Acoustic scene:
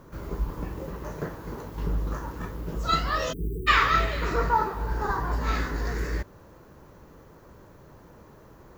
residential area